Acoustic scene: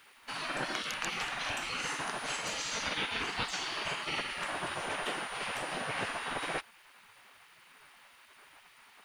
subway station